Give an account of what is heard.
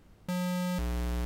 Used in my game "Spastic Polar Bear Anime Revenge"
Was synthesized in Audacity.